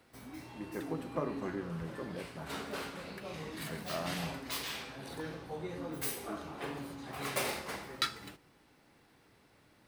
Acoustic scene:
crowded indoor